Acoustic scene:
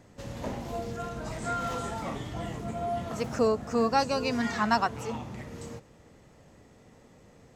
crowded indoor